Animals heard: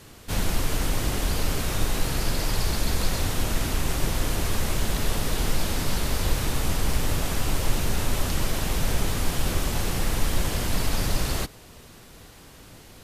Chestnut-sided Warbler, Eastern Wood pewee, Ovenbird